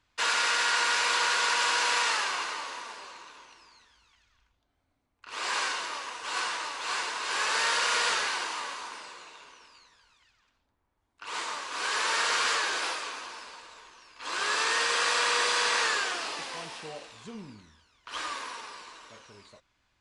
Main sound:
power drill